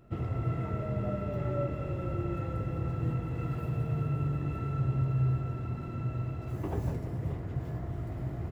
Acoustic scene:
subway